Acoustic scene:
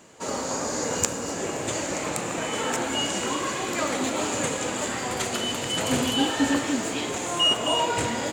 subway station